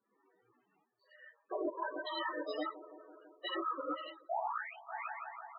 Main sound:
cough